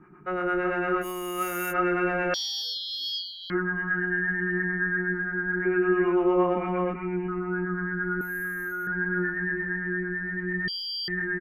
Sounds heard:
singing, human voice